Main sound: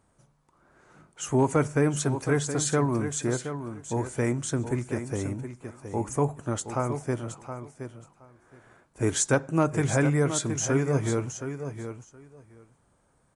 speech